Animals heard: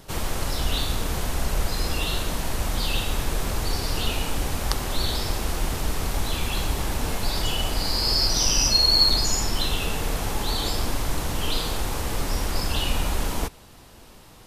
Black-throated Green Warbler, Red-eyed Vireo